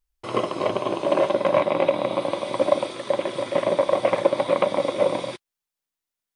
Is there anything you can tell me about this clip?
turn on the coffee maker
coffee, cafetera, maker